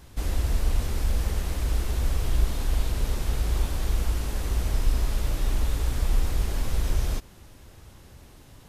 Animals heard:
Black-throated Green Warbler, Yellow-rumped Warbler